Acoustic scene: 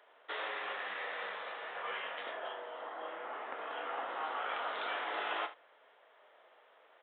street